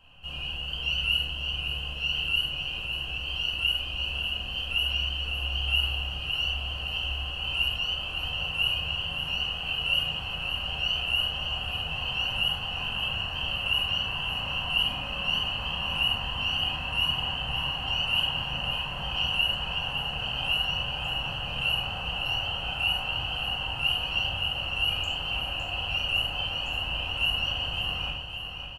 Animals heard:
Northern Cardinal